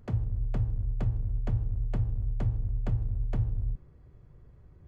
Propellerheads Reason
rv7000
3 or 4 channels, one default kick, others with reverb or other fx.